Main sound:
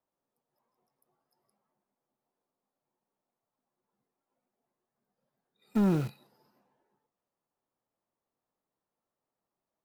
sigh